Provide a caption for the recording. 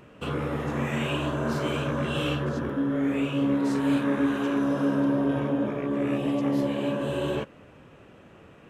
Evil mouth ensemble
this is a sample i made using just my voice. everything in this came from my mouth.
dark, demon, ensemble, evil, mouth, satan, spirits